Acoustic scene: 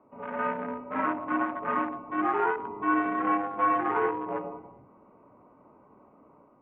subway station